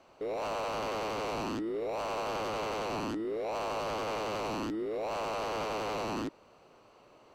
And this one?
quantum radio snap005
Experimental QM synthesis resulting sound.
drone, experimental, sci-fi